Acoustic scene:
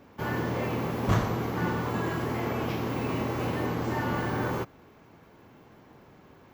cafe